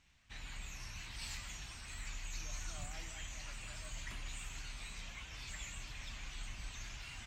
Birds chirping in the morning - Portland, OR
Birds recorded on my iPhone during a winter morning walk in Portland, OR.
Portland, birds, bird-sounds, morning-walk, field-recording, Oregon, bird-chirping